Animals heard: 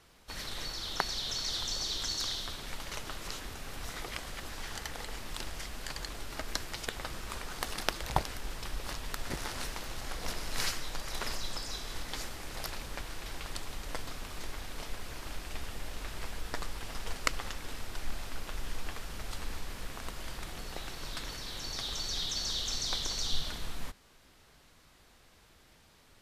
Ovenbird